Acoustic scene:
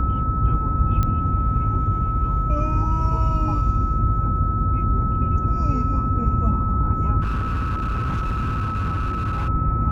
car